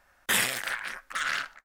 A voice sound effect useful for smaller, mostly evil, creatures in all kind of games.